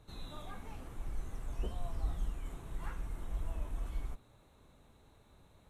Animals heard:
Rufous-collared Sparrow